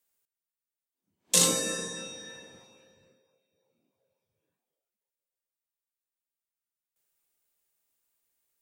Chime Strike, Variant #5
Plastic pen striking several simultaneous rods from this set of grandfather clock chimes:
Set contains eight rods roughly corresponding to these notes in scientific pitch notation: D#4, F4, G4, G#4, A#4, C5, D5, and D#5. Some were intentionally muted with my fingers while striking. I don't remember which (and don't have the ear to tell casually ... sorry), but they are the same notes as in other variants of this sound in the sound pack. Intended for organic non-sample-identical repetition like when a real clock strikes the hour.
Recorded with internal mic of 21.5-inch, Late 2009 iMac (sorry to all audio pros 😢).
strike, chimes, chiming, clockwork, grandfather, clock, chime-rod, hour, time, grandfather-clock, chime